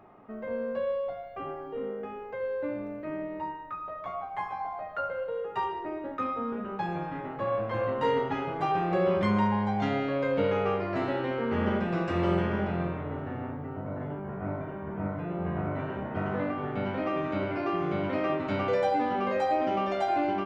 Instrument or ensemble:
solo piano